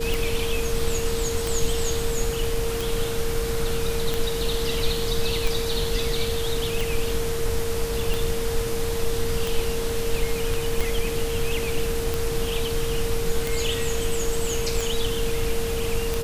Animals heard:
Black-and-white Warbler, Eastern Chipmunk, Ovenbird, Red-eyed Vireo, Wood Thrush